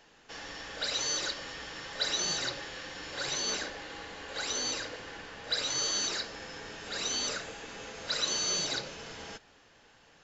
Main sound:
slide rail